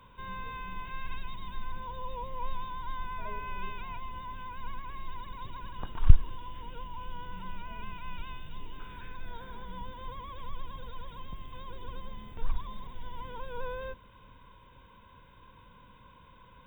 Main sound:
mosquito